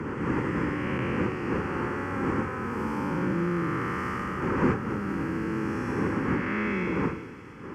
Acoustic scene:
crowded indoor